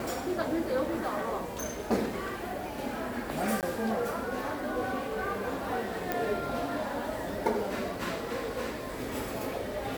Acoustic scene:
restaurant